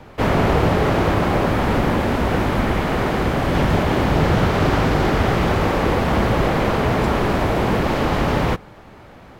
4ch-surround, wide angle field recording of the seaside at Warnemünde on the German Baltic Riviera.
Recording was conducted in October 2013 on a hotel balcony approx. 100m away from and 20m above the shoreline.
Recorded with a Zoom H2, these are the REAR channels, mics set to 120° dispersion.
waves, sea, beach, surf, nature, ocean, wide-angle, ambient, shore, quiet, peaceful, wind, baltic, water, field-recording